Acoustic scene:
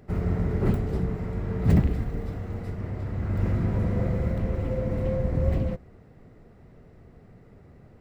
bus